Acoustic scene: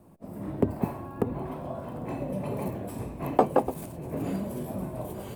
crowded indoor